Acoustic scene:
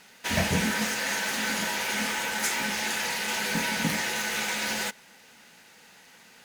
restroom